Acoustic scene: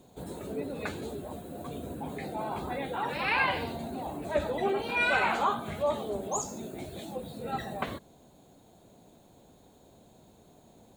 park